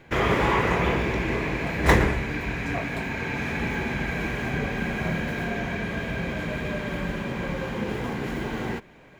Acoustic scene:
subway